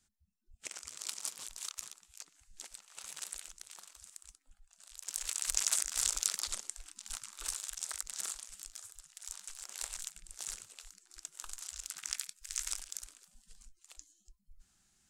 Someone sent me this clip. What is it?
step on fallen-leaf
some step or fallen leaf
fallen-leaf, flatten, step